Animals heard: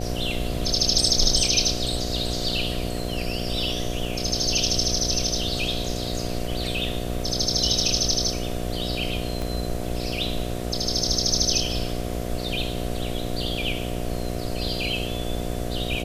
Black-capped Chickadee, Black-throated Blue Warbler, Dark-eyed Junco, Eastern Wood pewee, Red-eyed Vireo, Scarlet Tanager